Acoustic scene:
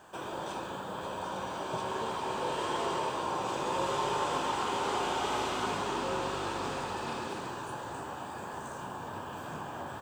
residential area